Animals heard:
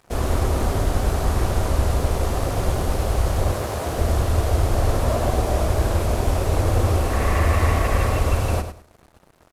Northern Flicker, unidentified bird